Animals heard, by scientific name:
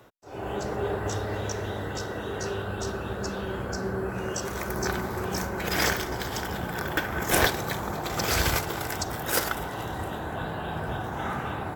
Magicicada cassini